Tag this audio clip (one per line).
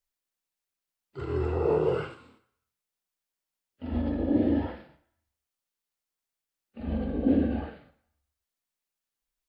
Creature
Beast
Growling
Monster
Animal
Growl